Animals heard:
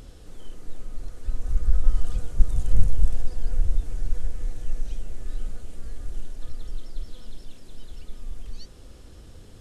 Hawaii Amakihi